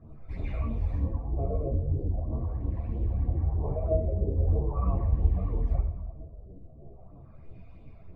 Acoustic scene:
car